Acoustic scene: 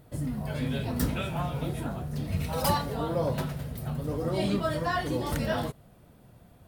restaurant